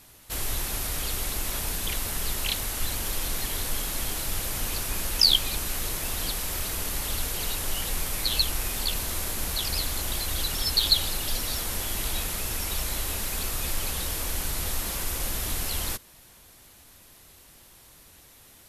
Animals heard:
Hawaii Amakihi